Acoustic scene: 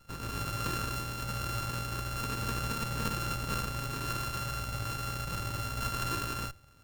cafe